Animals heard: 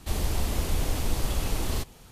Red Squirrel